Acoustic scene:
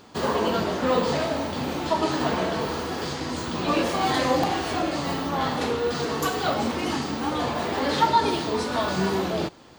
cafe